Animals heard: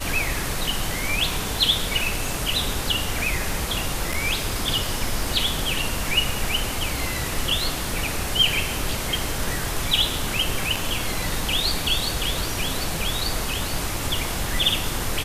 Black-headed Grosbeak